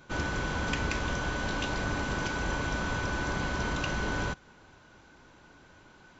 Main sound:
pump